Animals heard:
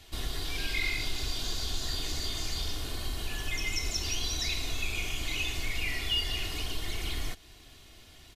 Black-and-white Warbler, Black-capped Chickadee, Chestnut-sided Warbler, Ovenbird, Red-eyed Vireo, Rose-breasted Grosbeak, Wood Thrush